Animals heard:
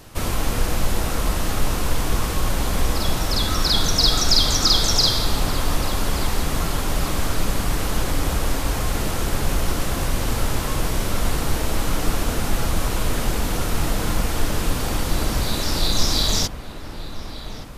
American Crow, Ovenbird